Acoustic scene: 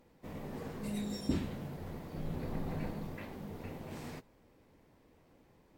elevator